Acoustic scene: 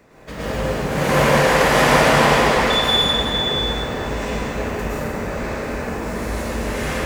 subway station